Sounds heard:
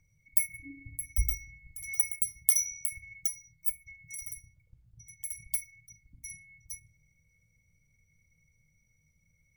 wind chime, chime, bell